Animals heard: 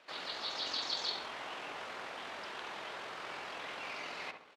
Chestnut-sided Warbler, Ovenbird, Red-eyed Vireo, Rose-breasted Grosbeak